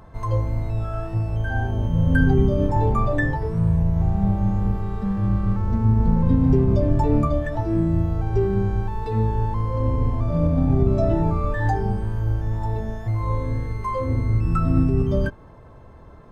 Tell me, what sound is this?
psc puredata toii